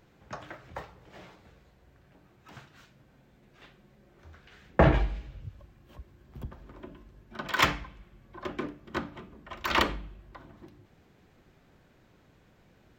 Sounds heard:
door open close, footsteps